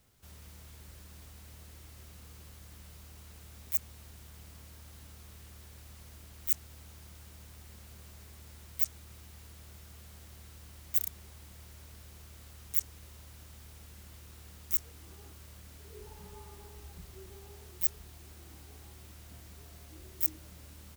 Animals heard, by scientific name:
Phaneroptera nana